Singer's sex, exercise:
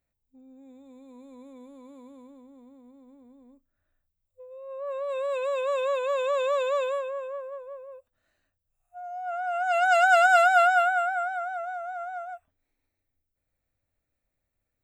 female, long tones